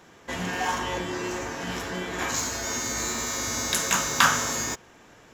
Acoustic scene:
restroom